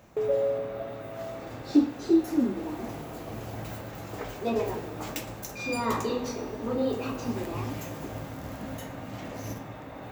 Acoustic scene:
elevator